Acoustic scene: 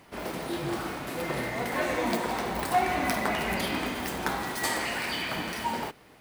subway station